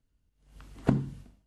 Closing a 64 years old book, hard covered and filled with a very thin kind of paper.
paper, percussive, lofi, loop, noise, household, book